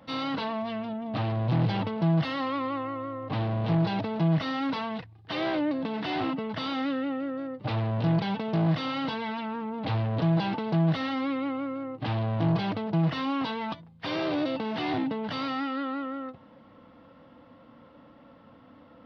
Blues Tele A@110 BPM
Blues riff played on Telecaster in the key of A at 110 bpm. First half is softer, second half is a bit harder. Can be looped.
110bpm, guitar, riff, blues, telecaster